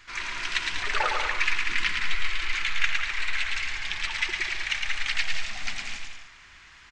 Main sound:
waves